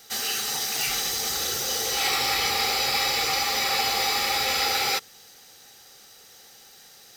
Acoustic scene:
restroom